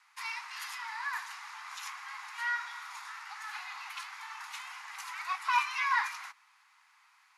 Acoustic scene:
residential area